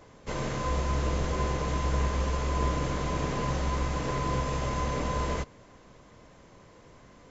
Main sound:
fan